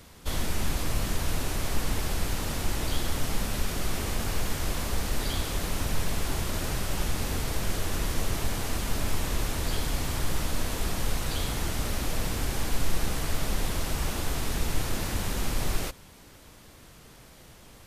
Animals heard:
Yellow-bellied Flycatcher